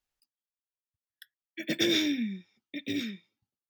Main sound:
throat clearing